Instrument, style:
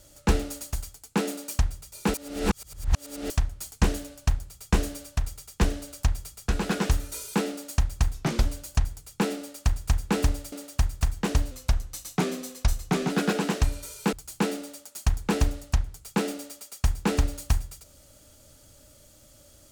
drum kit, rock